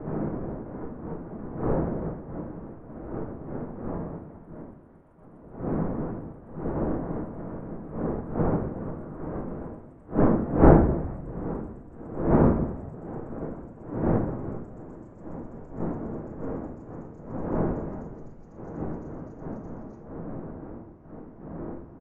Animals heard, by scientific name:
Tettigonia viridissima